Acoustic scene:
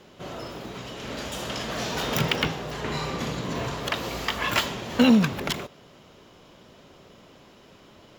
restaurant